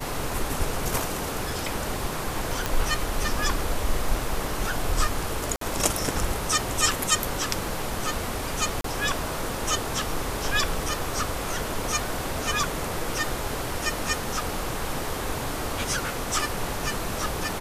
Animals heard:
Steller's Jay